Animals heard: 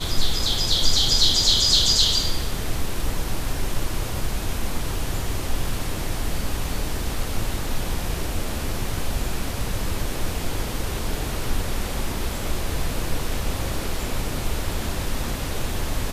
Ovenbird